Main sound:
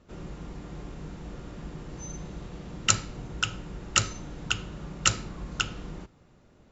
valve